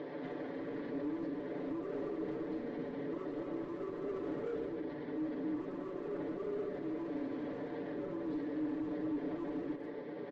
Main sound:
wind